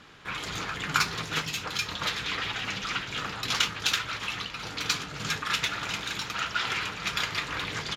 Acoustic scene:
kitchen